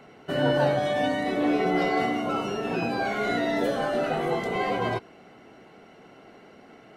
crowd arquestra warmingUp 2
minutes before starting concert by Macau Chinesse Orchestra